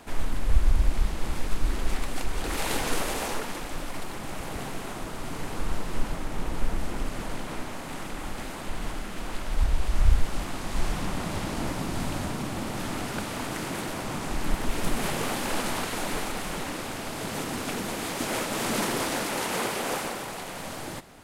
Waves at Yaquina Bay in Oregon. Slight wind.